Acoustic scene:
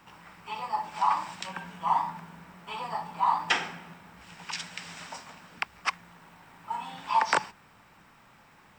elevator